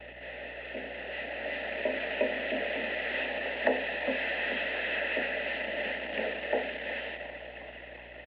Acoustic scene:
kitchen